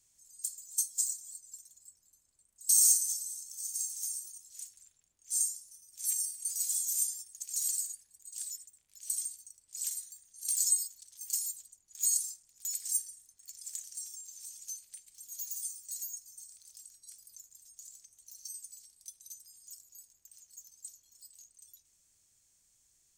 Indian Gungroos Ankle Bells Improv
Indian Gungroos (small bells) on an ankle strap, made for dancers to play percussion with their feet. I improvised while holding one, and later two, of them in my hands. I shook them, rattled them, moved them around, etc.
Recorded with Zoom H2n in MS-steroe.
metallic, spiritual, copper, shaking, bells, anklet, Indian, iron, metal, instrument, ghungroos, ankle-bells, salangai, bronze, percussive, ghungur, rattling, ghungroo, percussion, rattle, ghunghroo, ghunghru, ethnic, ancient, small-bells, indian-music